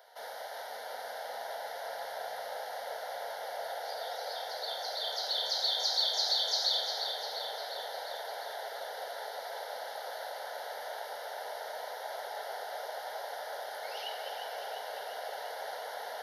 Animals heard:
Great Crested Flycatcher, Ovenbird